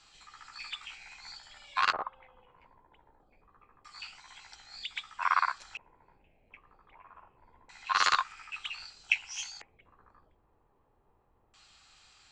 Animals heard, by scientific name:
Dendropsophus minutus, Leptodactylus podicipinus, Phyllomedusa sauvagii, Pithecopus azureus